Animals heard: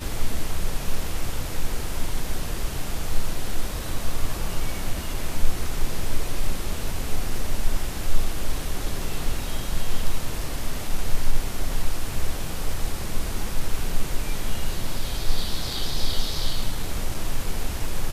Hermit Thrush, Ovenbird